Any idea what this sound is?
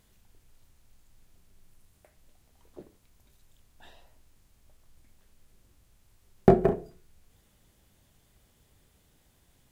There is nothing that sounds as refreshing as a soda can being opened and hearing the energetic bubbles. Open happiness and taste the feeling of Coca-Cola in this recording! The sound file includes the opening of a coke can, pouring into a glass, placing the can down, and drinking the soda.